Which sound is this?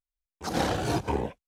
Wolf & Dog Aggressive
Aggressive, bark, dog, growl, howl, wolf